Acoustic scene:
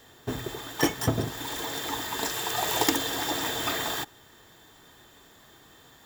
kitchen